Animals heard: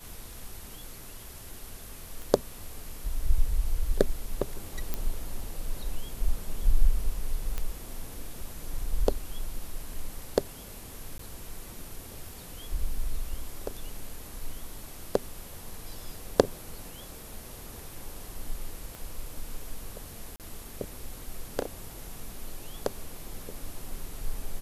Hawaii Amakihi, House Finch